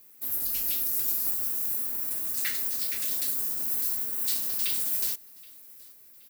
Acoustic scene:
restroom